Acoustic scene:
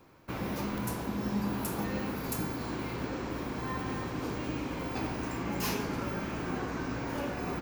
cafe